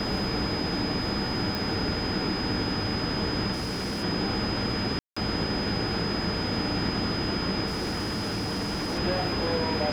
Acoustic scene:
subway station